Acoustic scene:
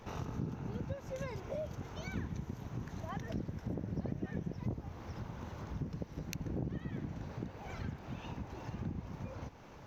street